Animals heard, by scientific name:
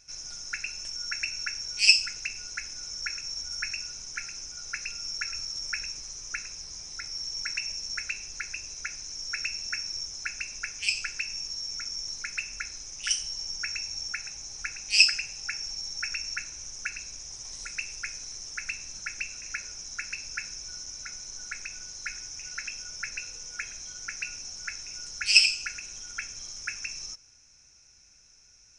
Dendropsophus minutus, Leptodactylus podicipinus